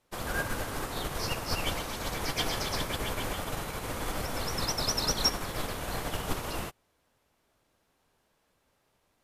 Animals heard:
Fox Sparrow, MacGillivray's Warbler, Mountain Quail, Steller's Jay, Western Tanager